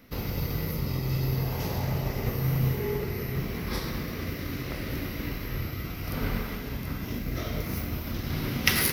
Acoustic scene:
elevator